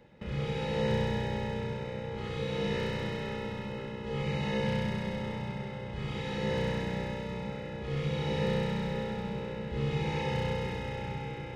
02 Ele Loop
cinematic, dramatic, dynamic, effect, filter, fx, heroic, improvised, loop, movie, new, quantized-loop, reverb, rhythm, sad, slow, soundtrack, sountracks, trailer